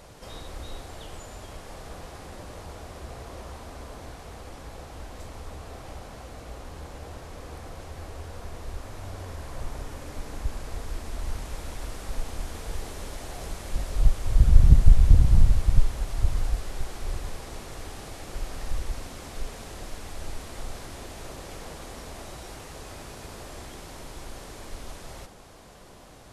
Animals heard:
Song Sparrow